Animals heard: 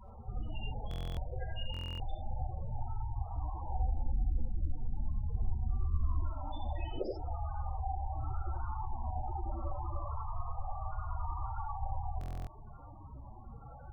American Robin, Black-throated Blue Warbler, Chestnut-sided Warbler, Eastern Wood pewee, Scarlet Tanager, Wood Thrush